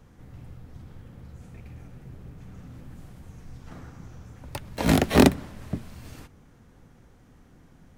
wood creak low sit down on loose park bench and get up
bench, creak, down, get, low, park, sit, up, wood